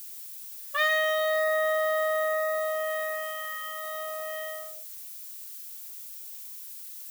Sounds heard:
wind instrument and woodwind instrument, musical instrument, music